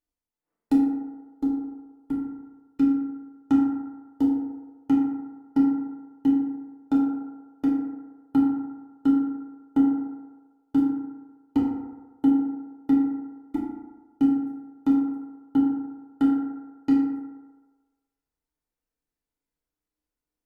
A mono recording of a cardboard tube being struck by hand at one end, the other end pointing towards the mic.